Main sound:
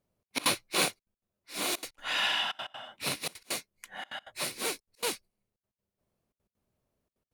sniff